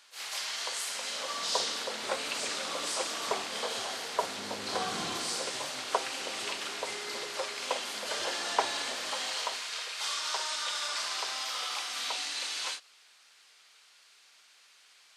movie courtyard escalater
A trip to the movies recorded with DS-40 and edited with Wavosaur. The escalator outside the theater before the movie.
field-recording, outside, escalator, ambience